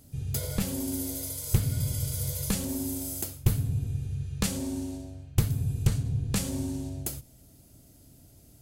beat with snare 4 4 125bpm blobby type kick fizzy hats